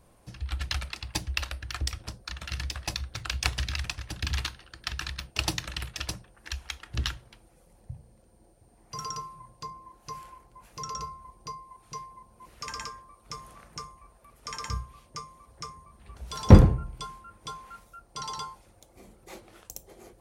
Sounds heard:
keyboard typing, phone ringing, wardrobe drawer open close